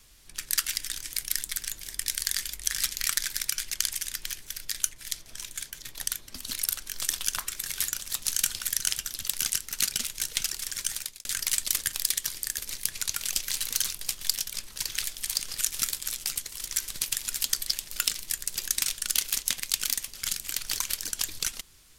This is an overdubbed track of various Pinecones. I pressed my fingertips down along the sides of the Pinecone and make a fluttery sound of pitches.
Cone, design, Pine, sound, Texture